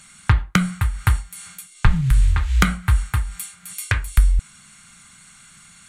reverb short house beat 116bpm with
reverb short house beat 116bpm
dance, rave, house, 116bpm, loop, electronic, electro, beat, club, techno, trance